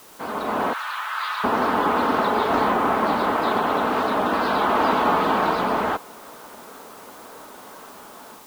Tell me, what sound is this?
City ambience Cyprus Limassol 7A.M. hotel balcony OMNI mic
Recording made on 7A.M. at the hotel balcony on a fourth floor, facing outside towards the B1 road of Limassol, Cyprus.
Made with Roland R-26 built-in OMNI mics.
ambience, birds, city, Cyprus, field-recording, Limassol, noise, soundscape, street, traffic